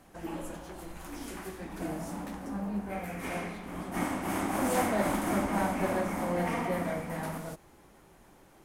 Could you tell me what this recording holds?
17.03.2016: around 15.20. Ambience from the medical center in Bydgoszcz (Poland). Recording made by my student Joanna Janiszewska.
waiting-room, fieldrecording, waiting, chatting, outpatient-clinic, Bydgoszcz, medical-center, Pozna, ambience, NFZ